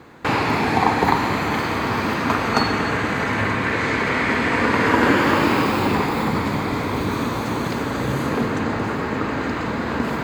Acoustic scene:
street